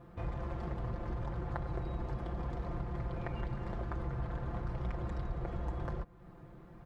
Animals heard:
Black-capped Chickadee, Wood Thrush